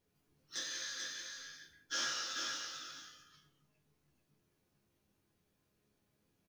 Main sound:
sigh